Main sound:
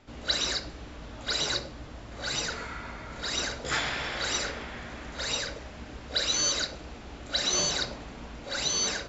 slide rail